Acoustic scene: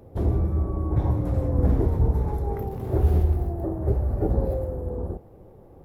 bus